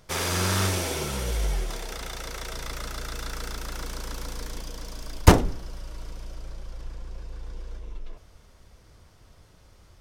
sons cotxe motor fora 2011-10-19
car, field-recording, sound